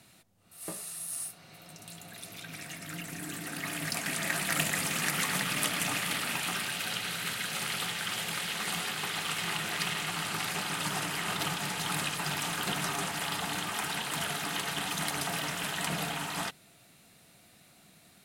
Filling and Emptying Kitchen Sink (metal)
Recorded using Zoom H4N Stereo internal mics with 115hz cut. Tap was turned on and of and then the plug removed from the sink which was a metal kitchen model.
Normalized to 0db